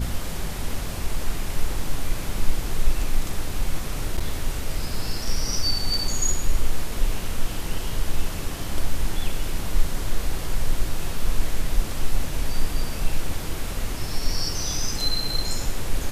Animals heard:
Black-throated Green Warbler